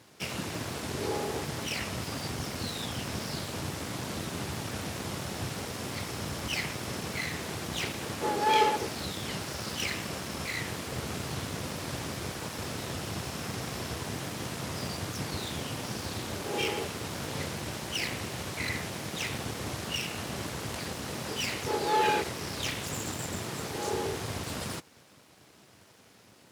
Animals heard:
Rufous-collared Sparrow, Streaked Saltator, White-tipped Dove